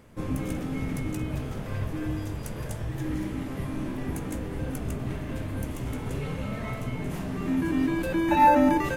Casino - Las Vegas Slot Machines
The Casino sounds of Penny Slots, Video Poker and Keno machines inside a Las Vegas Casino.